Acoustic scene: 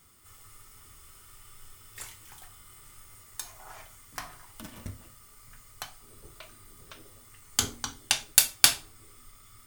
kitchen